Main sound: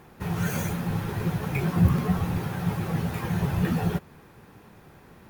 laughter